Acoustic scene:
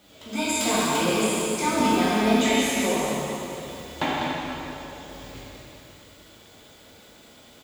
bus